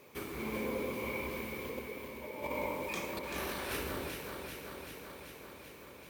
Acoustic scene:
elevator